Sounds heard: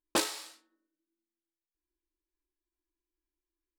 snare drum, drum, percussion, musical instrument, music